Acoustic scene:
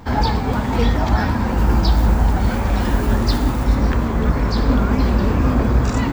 park